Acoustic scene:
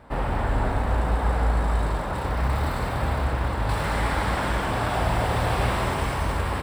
street